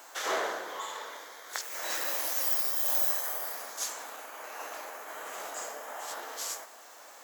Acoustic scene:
elevator